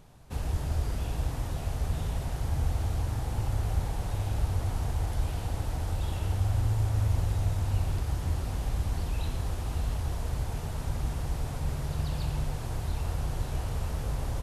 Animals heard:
Red-eyed Vireo